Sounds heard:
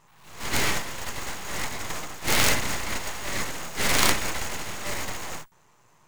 engine